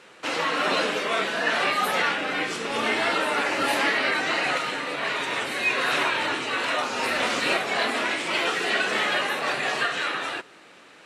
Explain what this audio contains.
01.10.10:18.00-18.30. the Sweetness exhibition vernissage in Arsenal Gallery on Old Market Square in Poznan/Poland.